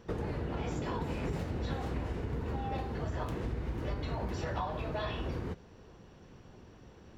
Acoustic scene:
subway